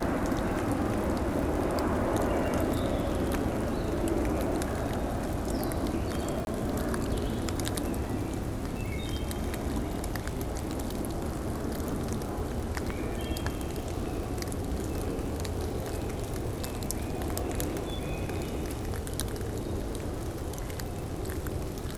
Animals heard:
Blue-headed Vireo, Wood Thrush